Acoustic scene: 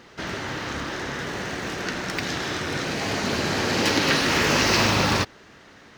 residential area